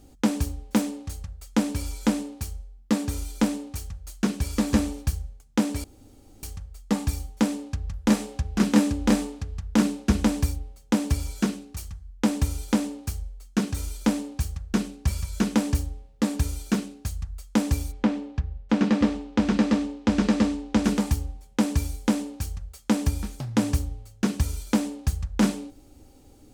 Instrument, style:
drum kit, afrobeat